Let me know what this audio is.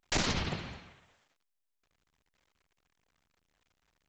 A synthesized laser shot sound to be used in sci-fi games. Useful for all kind of futuristic high tech weapons.